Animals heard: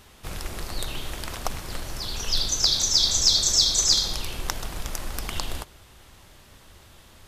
Ovenbird, Red-eyed Vireo